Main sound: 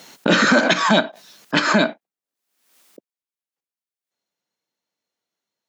cough